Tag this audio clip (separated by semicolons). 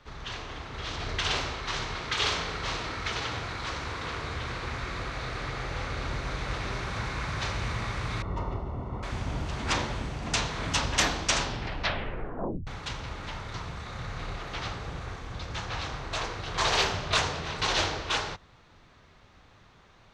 Amsterdam; city; garbage-truck; morning; noise; noisy; pass-by; passing; street; the-Netherlands; truck